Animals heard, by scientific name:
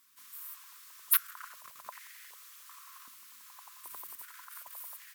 Steropleurus andalusius